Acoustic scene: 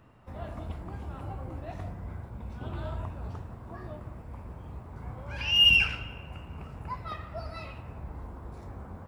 residential area